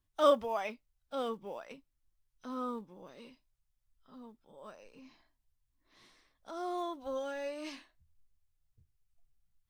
oh boy
attack, hurt, beat, whip, fight, battle